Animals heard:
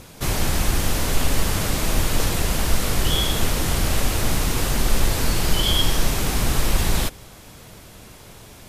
Black-throated Blue Warbler, Ovenbird, Veery